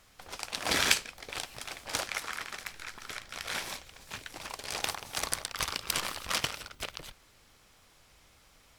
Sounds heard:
crumpling and crinkling